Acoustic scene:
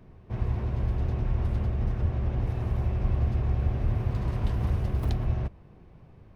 car